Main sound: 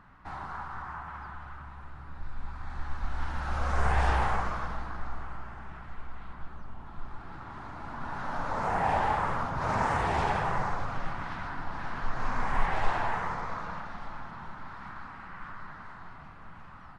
car